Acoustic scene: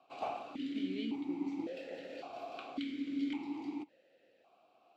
cafe